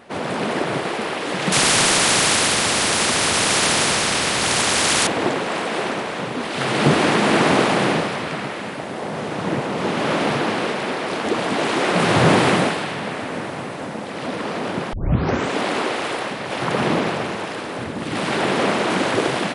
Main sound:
waves